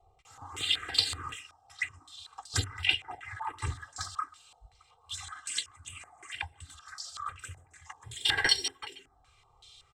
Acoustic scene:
kitchen